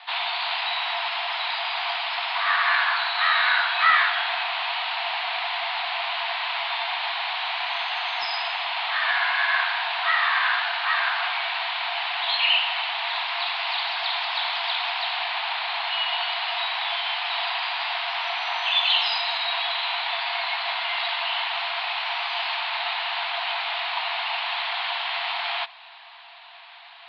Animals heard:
American Crow, Black-throated Green Warbler, Ovenbird, Red-eyed Vireo, Unknown, Winter Wren